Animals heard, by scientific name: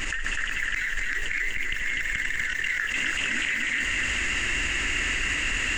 Boana bischoffi, Leptodactylus latrans, Sphaenorhynchus surdus